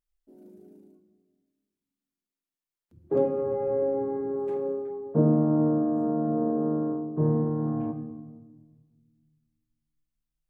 Re-formatted to prevent distortion.
"Formatted for use in the Make Noise Morphagene. A piano which belonged to my great grandmother. This is from 1873 and sounds unbelievably lovely. Recorded with a dynamic mic going into a Doepfer A-119 and recorded by the Morphagene."